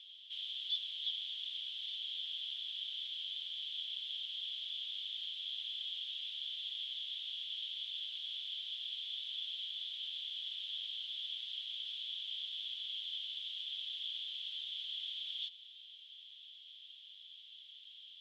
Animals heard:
Hawaii Amakihi